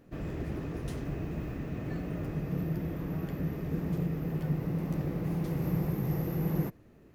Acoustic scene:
subway